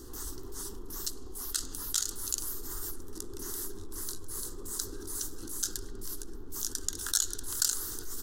Mono recording of a German graffiti artist painting a picture. Recorded with a Sennheiser ME 64 and Fostex FR-2 in February 2007 in a gallery space in Wuppertal/Germany.